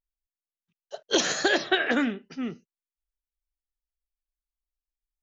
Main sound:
cough